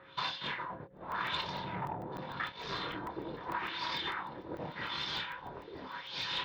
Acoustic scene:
kitchen